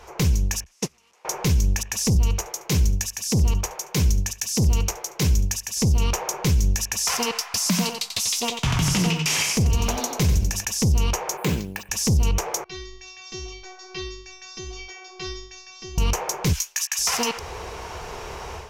Spiryt Beat Loop No.2 96bpm
Electronic beats made from an original sample pack designed using the drum synth on NI Maschine. Processed with high-quality analogue emulation plugins and effects to give it extra punch and character. Enjoy!
Tempo 96 bpm. Beat 2 of 4.
All individual samples can be found in the Spiryt Beats Kit pack.